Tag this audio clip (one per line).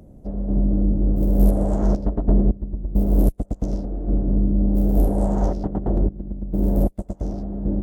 noise
experimental
processed
pattern